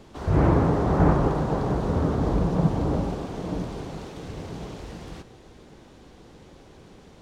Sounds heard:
thunder, rain, water, thunderstorm